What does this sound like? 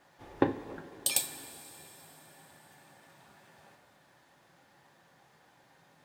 cartoon running
i was looking for a cartoon novelty running effect and i just couldn't find one so i made one myself.
cartoon, free, running, royalty, cartoon-running